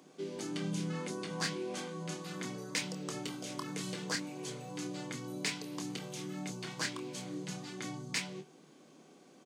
Loop DreamWorld TheCircus 03
A music loop to be used in storydriven and reflective games with puzzle and philosophical elements.
Philosophical, game, videogame, music-loop, Puzzle, indiedev, gamedev, video-game, gamedeveloping, games, Thoughtful, videogames, indiegamedev, gaming, sfx, music, loop